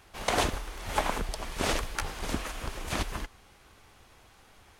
Vesikelkka lumessa / A man pushing a wooden sledge, sleigh, in the snow, footsteps and runners in the snow, a close sound
Puista kelkkaa työnnetään lumihangessa, askeleet ja jalakset lumessa, lähtö ja pysähdys, lähiääni.
Paikka/Place: Suomi / Finland / Vihti, Vesikans
Aika/Date: 16.02.1998
Lumi, Sledge, Kelkka, Pakkanen, Finland, Finnish-Broadcasting-Company, Yle, Yleisradio, Field-Recording, Frost, Winter, Sleigh, Tehosteet, Talvi, Hanki, Soundfx, Cold, Suomi, Snow